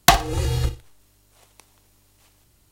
The dungeon drum set. Medieval Breaks
amen, dragon, medievally, idm, dungeons, rough, breaks, breakcore, breakbeat, medieval